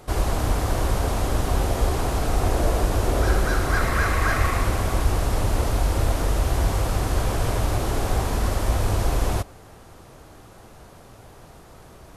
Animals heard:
American Crow